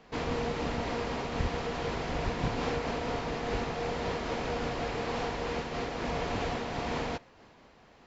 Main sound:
fan